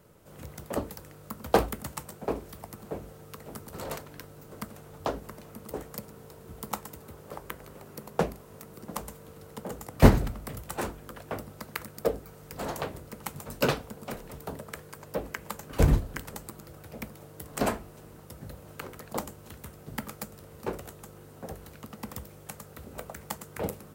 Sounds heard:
footsteps, keyboard typing, window open close